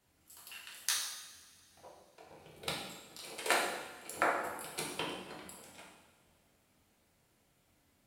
Key unlocks a squeaky door, the door opens and gets closed 2
A key is placed into a metal keyhole of a wooden door. The key is turned once and the squeaky door unlocks. You hear a slight echo as the door lock opens. afterwards the door is closed.